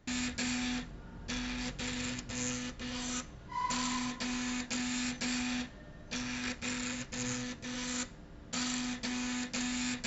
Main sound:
slide rail